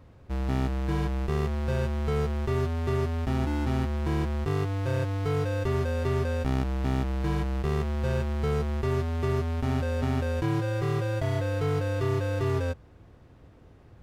This is a short loop i made with my video tutorial.
Thank you for the effort.